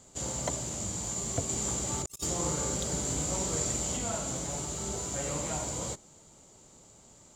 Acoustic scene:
cafe